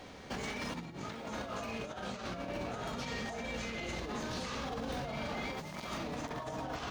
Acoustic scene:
cafe